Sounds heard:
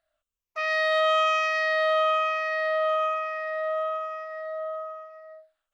trumpet, brass instrument, musical instrument, music